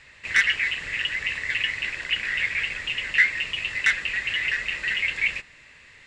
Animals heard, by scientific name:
Boana bischoffi, Sphaenorhynchus surdus